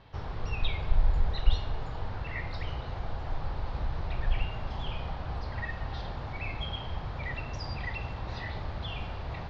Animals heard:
Gray Catbird